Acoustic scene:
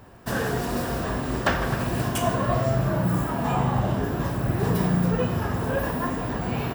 cafe